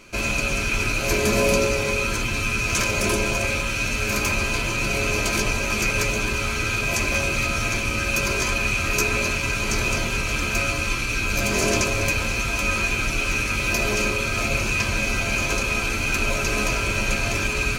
ambient noise (radiator)
A mono recording of an incessant radiator that made a lot of noise during a recording session. Rather that simply wait it out, I chose to record the annoying sound. No processing; this sound was designed as source material for another project.
ambience, hissing